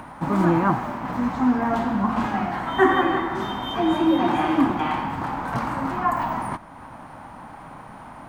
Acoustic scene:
subway station